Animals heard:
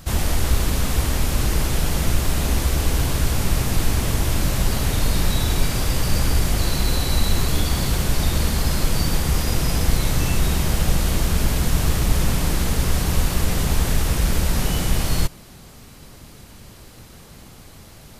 Black-throated Green Warbler, Hermit Thrush, Winter Wren